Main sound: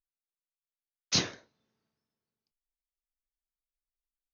sneeze